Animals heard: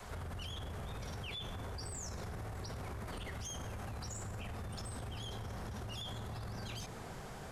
Gray Catbird